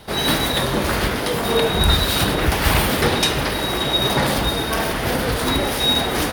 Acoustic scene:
subway station